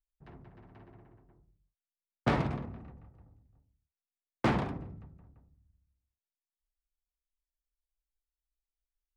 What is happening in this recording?
Foley Impact Metal Long Mono
Impact on Metal, moderate (x8) // Important/long (x3) // Important/short (x4).
Gear: AKG C411